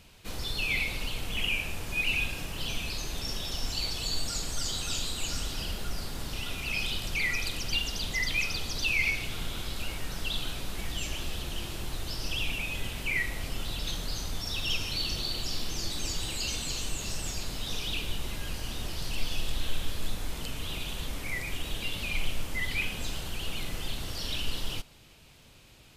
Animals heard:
American Robin, Black-and-white Warbler, Indigo Bunting, Mourning Warbler, Ovenbird, Red-eyed Vireo